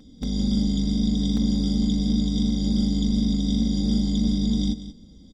2 dern mix
arc, dull, electric, hum, shok, welder